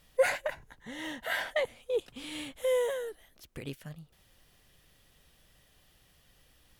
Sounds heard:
laughter, human voice